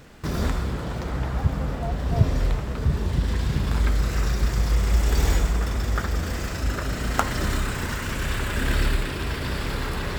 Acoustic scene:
street